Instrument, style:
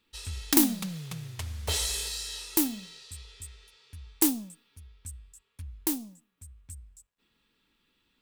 drum kit, blues